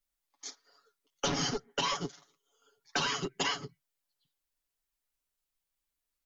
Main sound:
cough